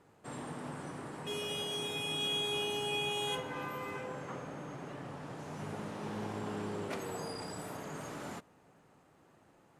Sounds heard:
traffic noise and roadway noise, vehicle horn and car horn and honking, car, motor vehicle (road), vehicle, alarm